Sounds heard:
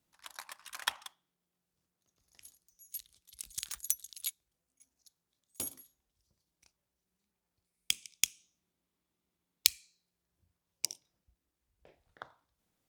keyboard typing, keychain